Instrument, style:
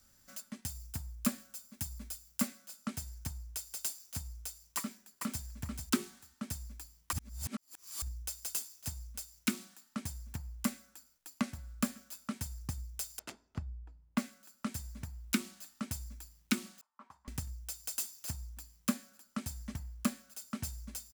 drum kit, neworleans